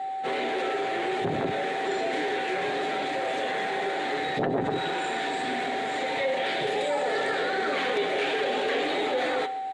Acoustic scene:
subway station